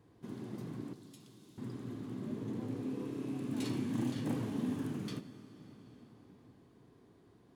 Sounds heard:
motorcycle, motor vehicle (road), vehicle